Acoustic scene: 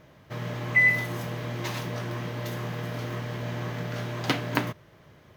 kitchen